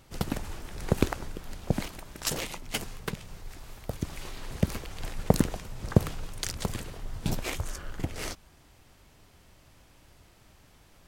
male walking on concrete